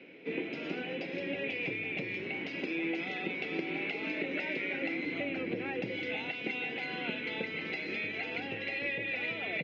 Hare Krishna Street Musicians
recorded on a Sony PCM D50
xy pattern
Hare, Street